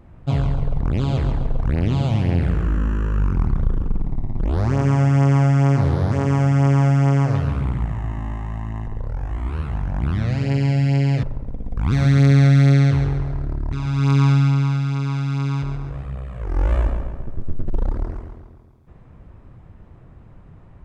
thereminmidi2echo
Virtual theremin sounds created with mousing freeware using the MIDI option and the GS wavetable synth in my PC recorded with Cooledit96. There was a limited range and it took some repeated attempts to get the sound to start. Second voice option with echo.
sample, free, mousing, sound, theremin